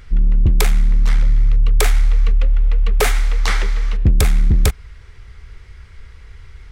Distorto Drums 01